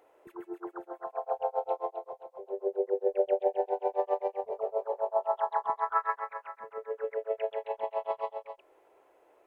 Created with a miniKorg for the Dutch Holly song Outlaw (Makin' the Scene)
arp, rhythmic, loop, psychedelic, ambient, synth